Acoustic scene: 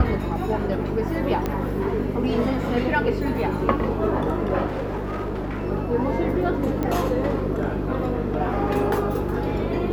crowded indoor